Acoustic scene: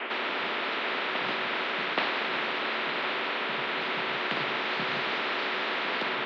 restroom